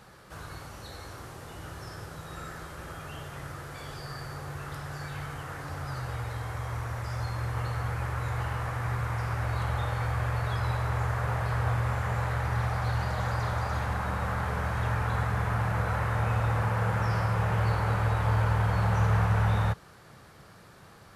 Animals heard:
Gray Catbird, Ovenbird